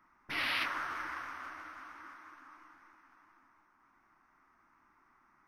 EL MAD CAT